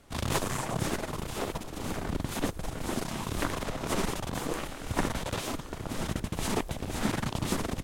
Walking in the snow. Quiet surroundings. Rather rhythmic.
rhythm, snow, winter, walking, dynamic